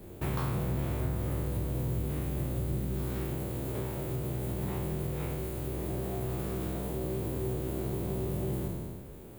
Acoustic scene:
elevator